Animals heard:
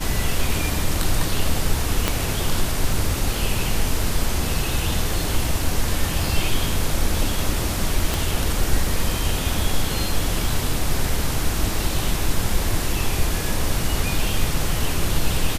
American Robin, Hermit Thrush, Red-eyed Vireo